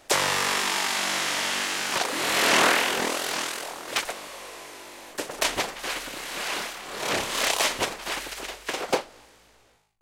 twistedwooshes-plastic1
Abstract wooshes made from sound of stepping onto plastic bottle. Heavily processed in HourGlass.
abstract, crazy, FX, glitch, mind-bend, processed, whoosh